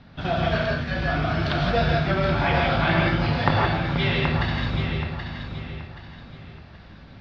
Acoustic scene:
restaurant